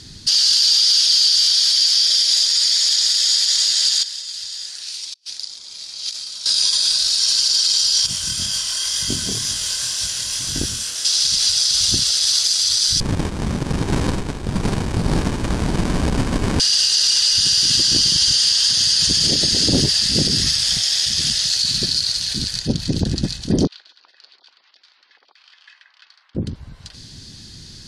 plastic rainstick 005
Sound of small metallic balls passing through a plastic rainstick.
fx, plastic, rainstick, rain, stico, pal-de-pluja, sound-effect, percussion, palo-de-agua, palo-de-lluvia, pl, percussi, stic, shaker